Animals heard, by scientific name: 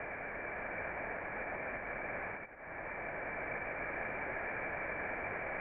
Pholidoptera fallax